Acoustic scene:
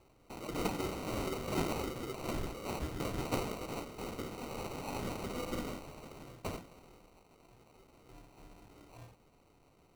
elevator